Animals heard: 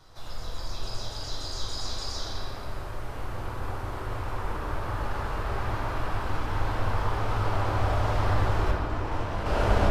Ovenbird